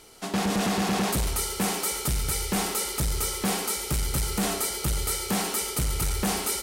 Rock drum loop
Just me messin' around on my e-drums.